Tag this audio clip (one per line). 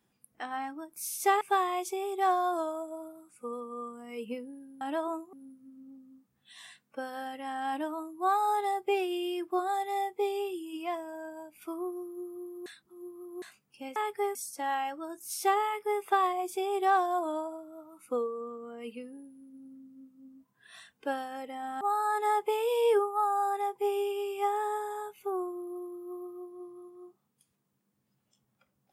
female
hook
loop
song
vocal
voice
woman